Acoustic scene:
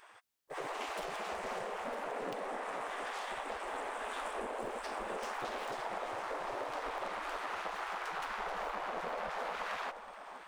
bus